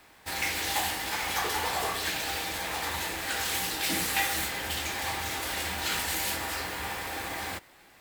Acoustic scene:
restroom